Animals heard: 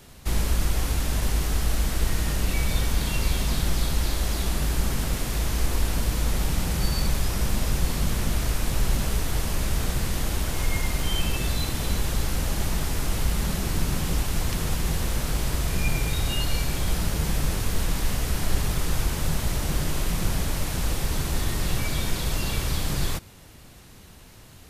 Hermit Thrush, Ovenbird